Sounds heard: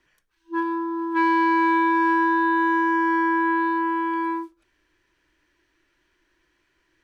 wind instrument and woodwind instrument, musical instrument, music